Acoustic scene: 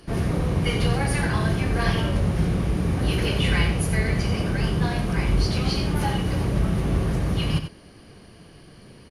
subway